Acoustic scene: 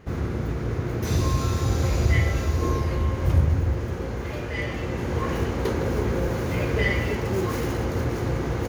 subway